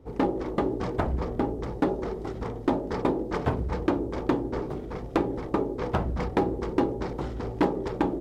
Continued experiments on own design of drums. All four are closed bodies, skin is synthetic and sticks are aluminium, glass or plastic.
drums, experimental, rythms